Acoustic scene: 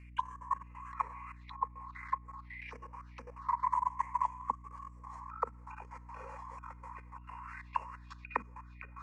restroom